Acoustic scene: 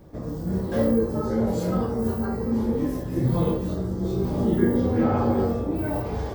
crowded indoor